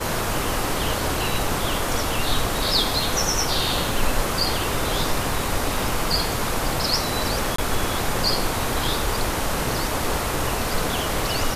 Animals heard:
Dusky Flycatcher, Fox Sparrow, Mountain Chickadee, Western Tanager